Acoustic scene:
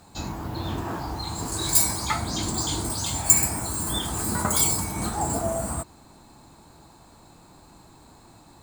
park